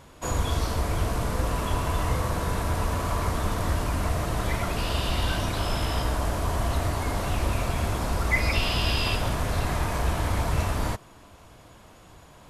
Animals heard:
Red-winged Blackbird, Song Sparrow